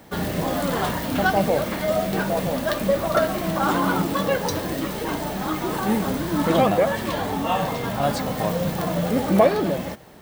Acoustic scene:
restaurant